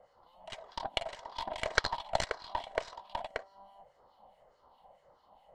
Recording of automatic change counter recorded direct with clip on condenser mic. From inside on the bottom with coins.